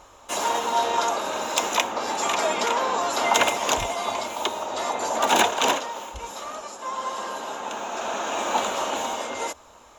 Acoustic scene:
car